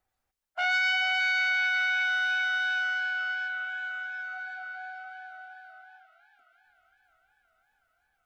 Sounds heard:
trumpet, brass instrument, musical instrument, music